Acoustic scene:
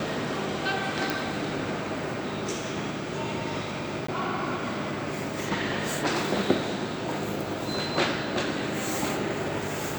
subway station